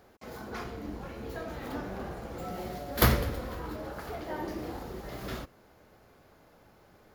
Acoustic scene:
crowded indoor